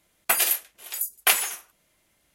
Clear stereo Keys sounds
Thank you for the effort.